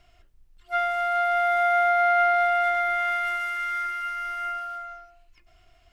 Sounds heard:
wind instrument and woodwind instrument, musical instrument, music